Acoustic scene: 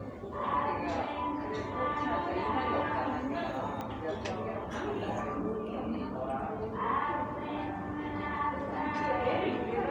cafe